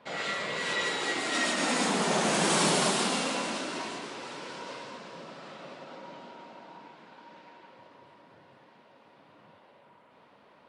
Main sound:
airplane